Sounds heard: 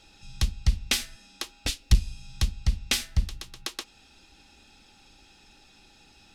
drum kit, percussion, musical instrument, music